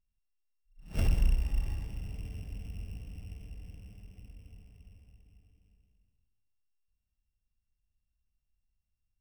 Woosh, Dark, Impact, Deep, Ghost.